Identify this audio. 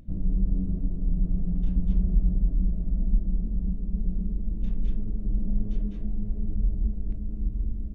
Waterdale Bridge Contact Mic
Traffic on Walterdale Bridge in Edmonton recorded with contact mic in July 2010. Soft undulating hum.
Darren Copeland